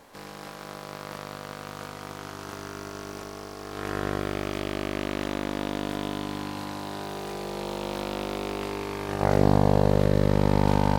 a door lock scanner at the newly build buero building at the Dortmunder U. beautyfully changing overtones, rich structure.
equipment: EM scanner, coil, Zoom H4
recorded in Dortmund at the workshop "demons in the aether" about using electromagnetic phenomena in art. 9. - 11. may 2008
door, swipe, electromagnetic, card, soundscape, lock, field-recording, scanner